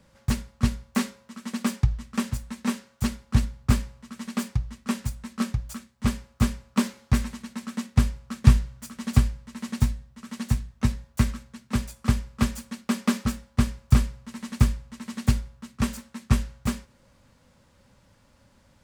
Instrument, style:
drum kit, jazz